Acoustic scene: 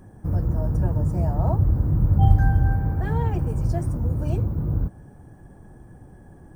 car